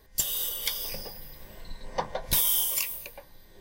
Pneumatic sound effect of screen printing machine
Sound of the pneumatics of a screen printing machine.
industrial, pneumatic, pneumatics, screen-printing, sound-effect